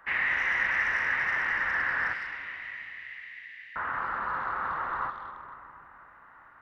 I used 2 low frequency operators (LFO) on a Low Pass Filter (24db) on a generic pink noise sound with medium resonance settings, one of these LFO's was manipulating the other one with a random ramp, to make it sound more diverse and realistic. I put an aditional long envelope on the q (resonance) also, not to mention some chorus at a low tempo to make it kinda binaural with a stereo delay at a short time setting... I hope you enjoy it!